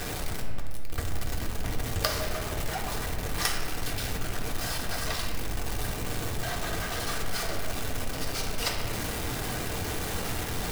SX-70 Polaroid Land Camera Operation
The sound of me clicking the shutter button and taking a photo with my Polaroid SX-70 film camera. This specific model was purchased in 1975, and has all original parts.
Recorded on a Zoom H1.
film-camera, land-camera, operation, use